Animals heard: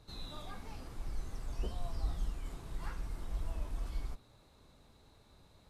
Rufous-collared Sparrow